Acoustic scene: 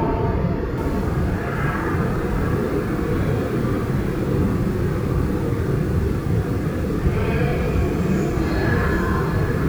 subway